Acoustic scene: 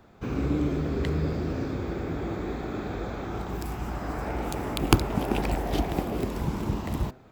street